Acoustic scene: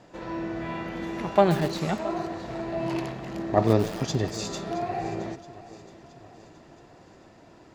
cafe